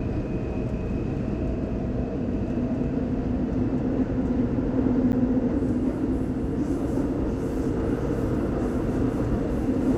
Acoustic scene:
subway